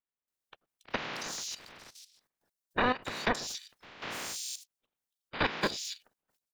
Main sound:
sneeze